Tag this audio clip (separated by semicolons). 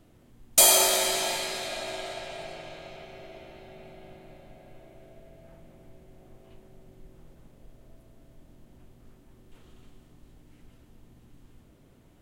drum; drumming; music